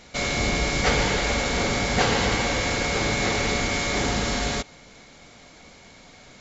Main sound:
pump